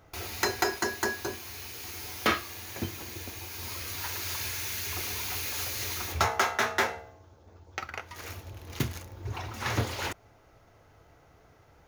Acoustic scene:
kitchen